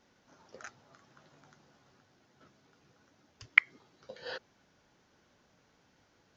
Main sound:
cough